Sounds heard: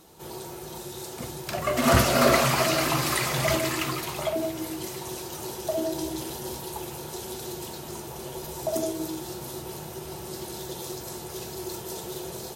phone ringing, running water, toilet flushing